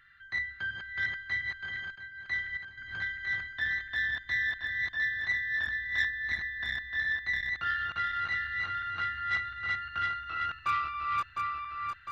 A simple piano melody created for the Music Stock of CANES Produções.
It's an easy-to-edit loop, a beautiful and simple melody, i started tapping the keys and this tune reminded me of my childhood, so there's the name for it.